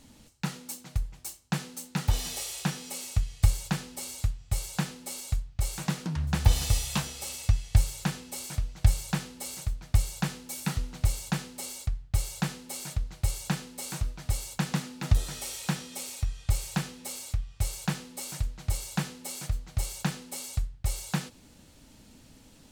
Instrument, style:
drum kit, jazz